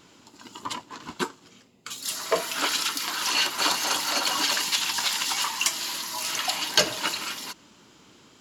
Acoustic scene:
kitchen